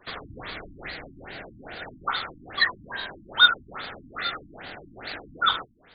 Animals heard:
American Robin, Black-throated Green Warbler, Red-eyed Vireo